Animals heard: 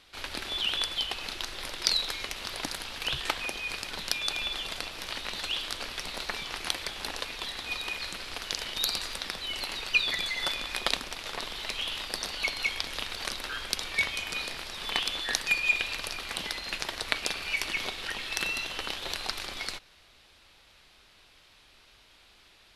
Iiwi